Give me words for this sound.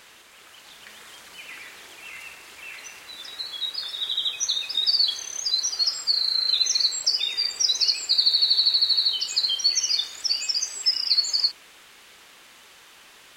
Winter Wren (Troglodytes troglodytes), recorded in Nova Scotia, Canada, April 2010.